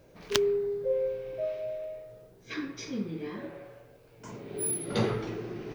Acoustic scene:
elevator